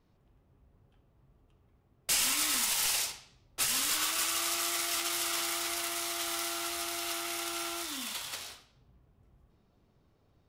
Coffee Grinder Several-grinding-durations
Coffee grinder grinding beans
grinder, grinding, coffee